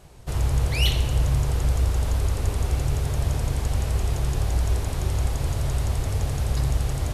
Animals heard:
Great Crested Flycatcher